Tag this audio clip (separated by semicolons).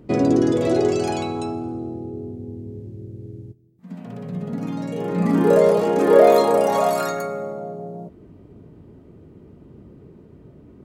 glissando; harp; music